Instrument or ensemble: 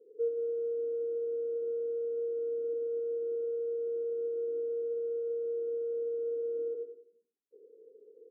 renaissance organ